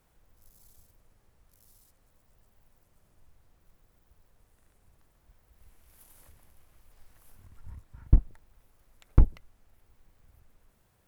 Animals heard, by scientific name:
Chorthippus dorsatus